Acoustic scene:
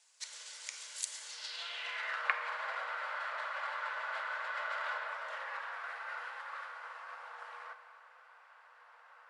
kitchen